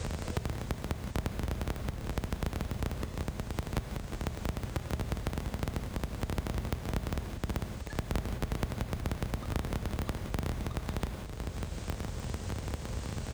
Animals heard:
Hawaiian Petrel